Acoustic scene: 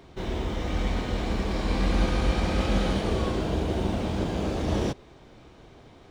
residential area